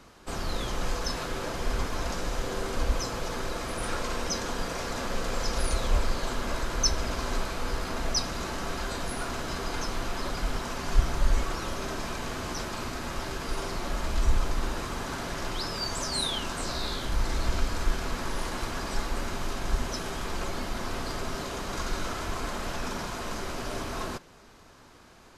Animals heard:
Rufous-collared Sparrow, unidentified bird